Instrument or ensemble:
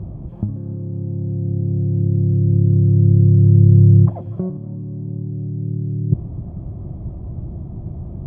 electric guitar